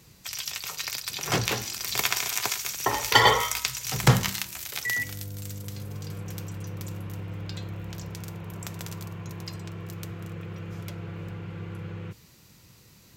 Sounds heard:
cutlery dishes, door open close, microwave